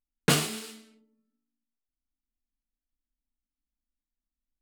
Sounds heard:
snare drum, drum, percussion, musical instrument, music